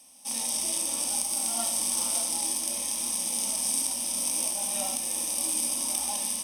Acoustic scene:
restaurant